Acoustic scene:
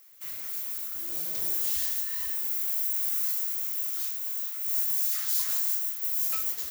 restroom